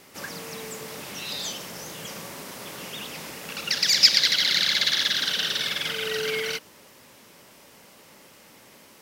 Early morning before sunrise on a big farm, so-called fazenda, in the Sao Paulo hinterland, near Campinas, Brazil. Song and calls of birds near the residential area of the farm, by a small pond. Waterfall noise in the background.